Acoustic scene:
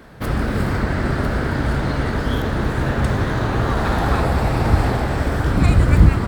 residential area